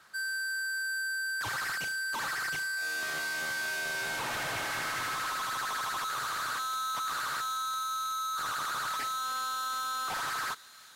this is some feedback that was recorded in the studio after we had finished recording some songs, it was just something to do, the effect pedal used in this is a 'electro-harmonix polychorus'. some interesting sounds in there